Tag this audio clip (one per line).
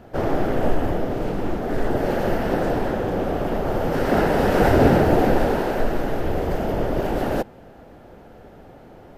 water
sea
field-recording
nature